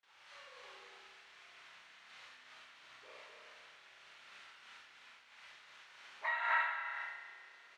Dog Barking
Our two dogs barking from across the house when the garage door opened. One doesn’t make as much noise so it just sounds like one. He’s a poodle mix so it sounds small.
Animal, Bark, Clacking